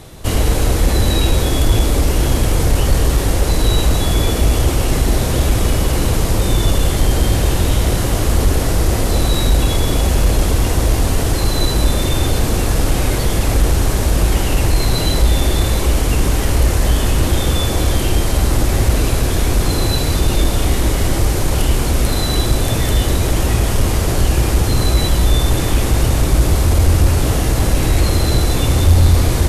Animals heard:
Black-capped Chickadee